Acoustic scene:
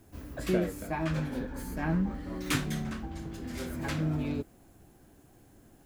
restaurant